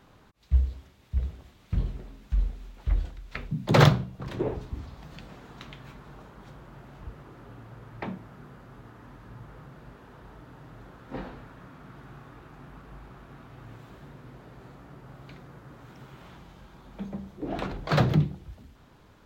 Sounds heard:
footsteps, window open close